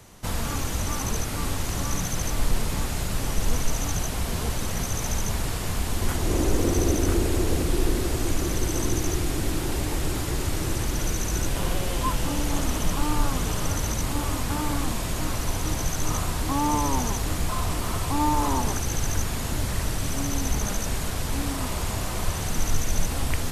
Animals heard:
Egyptian Goose